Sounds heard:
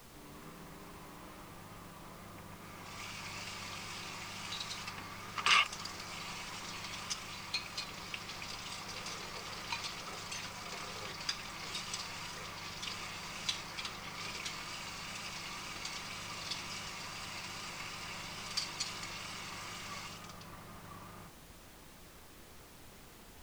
cutlery dishes, microwave, running water